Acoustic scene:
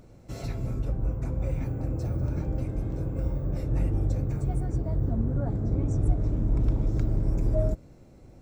car